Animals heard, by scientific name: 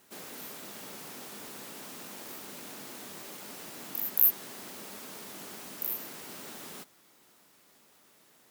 Isophya clara